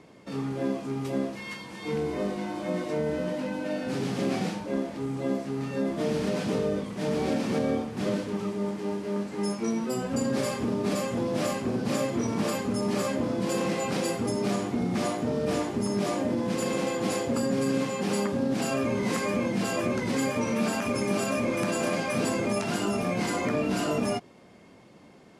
Carousel / Merry-Go-Round, Brighton Beach, UK
Recorded on a Zoom H2 while taking a walk along the prom in Brighton.
amusement, automaton, Brighton, carnival, carousel, fair, fairground, fun, hurdy-gurdy, merry-go-round, organ